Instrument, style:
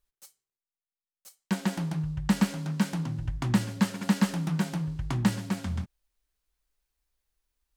drum kit, rock